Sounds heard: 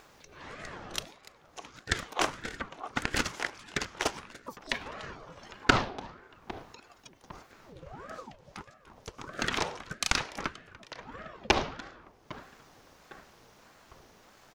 wardrobe drawer open close